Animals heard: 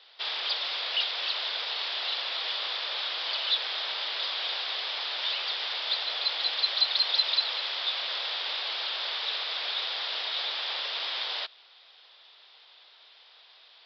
Hawaii Amakihi, House Finch